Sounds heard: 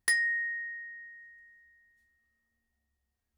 glockenspiel, mallet percussion, percussion, musical instrument, music